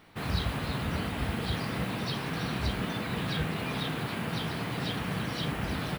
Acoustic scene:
park